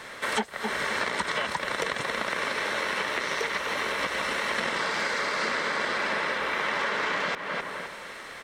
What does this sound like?
am tuning 2
Sweeping the dial across a portion of the MW radio band- sound of static and a few short voices. Recorded from an old Sony FM/MW/LW/SW radio reciever into a 4th-gen iPod touch around Feb 2015.
frequency, static, interference, voice, mw, tune, amplitude-modualation, am, sweep, tuning, radio, medium-wave, noise